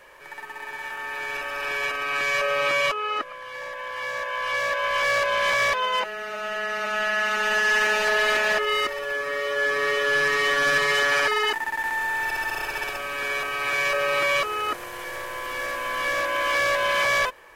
Short guitar riff inverted with some echo which gives a industrial impression...
psychedelic, guitar, industrial, echo